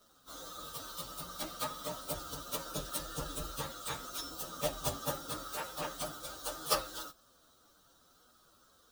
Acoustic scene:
kitchen